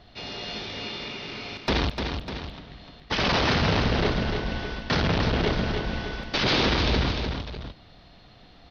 Tank standby and shot. Extracted for use in a real-time strategy game.
Note that while the video uploader may not be a soldier, the video material was made by an US Army soldier during duty.